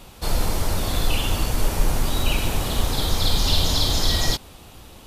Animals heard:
Ovenbird, Red-eyed Vireo, Winter Wren